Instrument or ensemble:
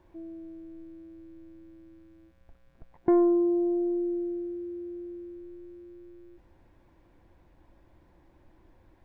electric guitar